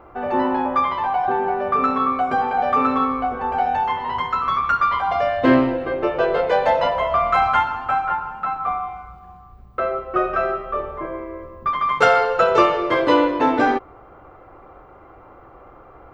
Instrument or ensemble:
solo piano